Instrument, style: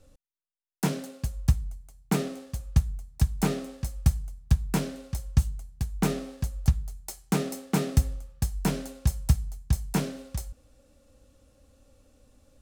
drum kit, rock